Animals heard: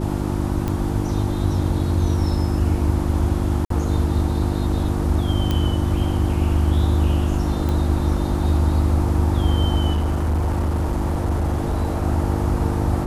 Black-capped Chickadee, Red-winged Blackbird, Scarlet Tanager